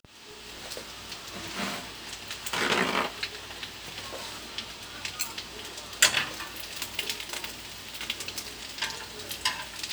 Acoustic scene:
kitchen